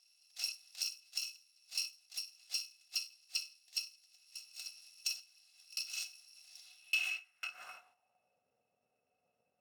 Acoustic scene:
kitchen